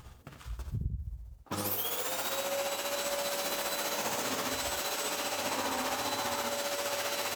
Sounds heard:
footsteps, vacuum cleaner